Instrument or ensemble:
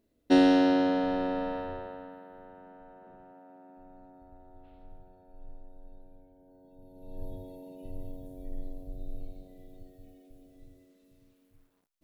harpsichord